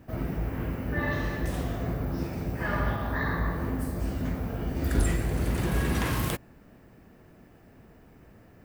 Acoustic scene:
elevator